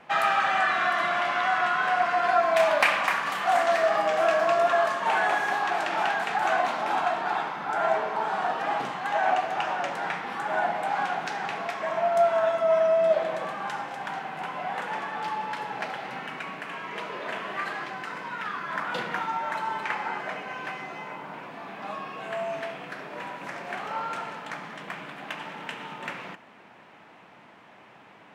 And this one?
in the heat of night (air conditioners noise can be heard) people cheer the victory of the 2008 European Football Cup by Spain, on June 29th.
clapping, football, voice